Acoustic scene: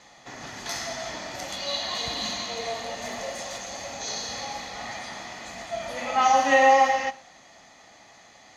subway station